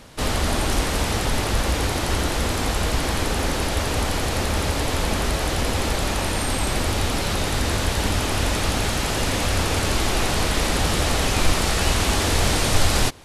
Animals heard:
American Robin